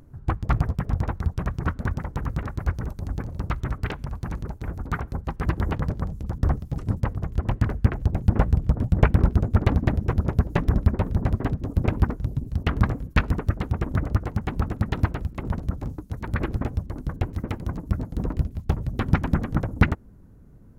Tapping of hand on plastic sheet film. Recorded with mono microphone and ensemble. No post processing